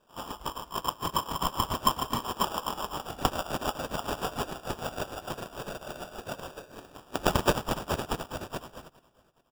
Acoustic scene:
restroom